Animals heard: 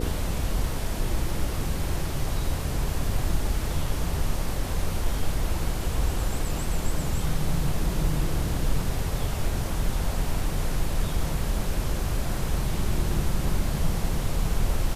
Black-and-white Warbler